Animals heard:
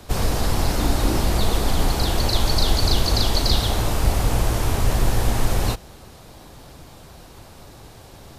American Goldfinch, Ovenbird